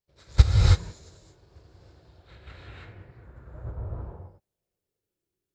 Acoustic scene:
park